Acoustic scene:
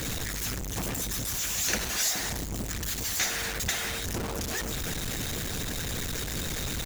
kitchen